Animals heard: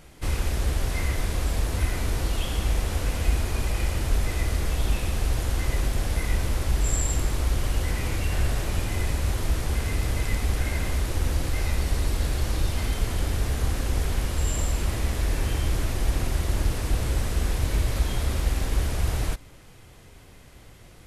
Brown Creeper, White-breasted Nuthatch